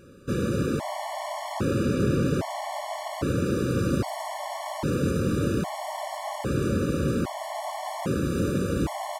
windy birch forest with birds
wind with birds in a birch forest
Mass of wind and details on the young leaves of birch threes.
Some birds through the wind.
recorded in Birkenau, Poland, spring 2007
recorded with Shoeps AB ortf
recorded on Sounddevice 744T
Listen also to» "Wind in birches"
birch, birds, field-recording, forest, leaves, nature, Poland, spring, trees, wind